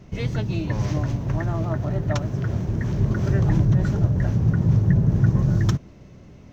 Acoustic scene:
car